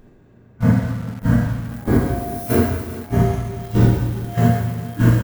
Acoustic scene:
subway